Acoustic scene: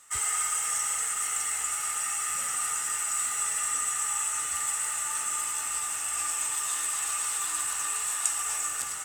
restroom